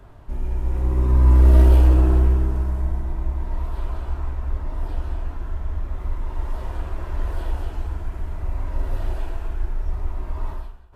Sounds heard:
truck, motor vehicle (road), vehicle